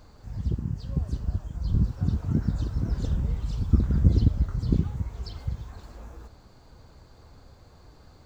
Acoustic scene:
park